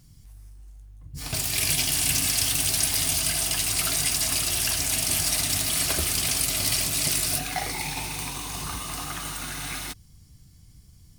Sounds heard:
running water